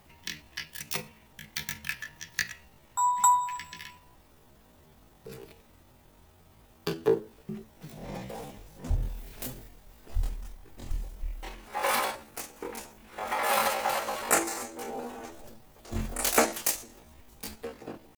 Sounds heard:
footsteps, keyboard typing, phone ringing